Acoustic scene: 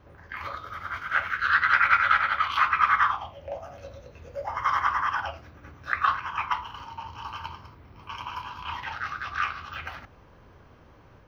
restroom